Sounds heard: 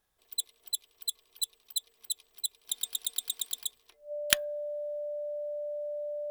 mechanisms